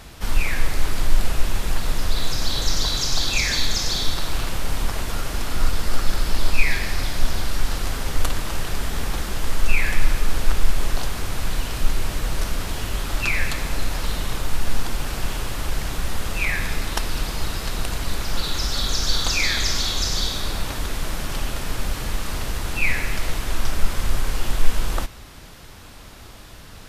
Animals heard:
Ovenbird, Pine Warbler, Veery